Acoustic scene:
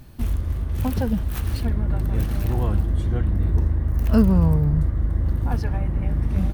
car